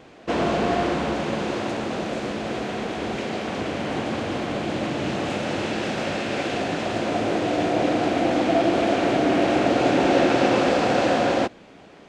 17.09.2015 crossroads 92 and 138 rainy ambience
17.09.2015: around 21.00. The national road no. 92 and the vovoidship road no. 138 in Torzym (Poland). In front of Zajazd Chrobry Motel and Restaurand. Sounds od the road and parking place.